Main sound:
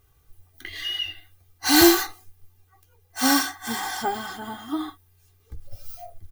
sigh